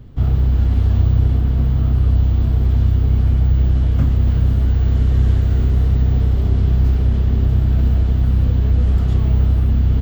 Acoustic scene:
bus